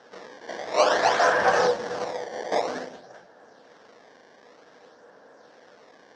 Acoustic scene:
elevator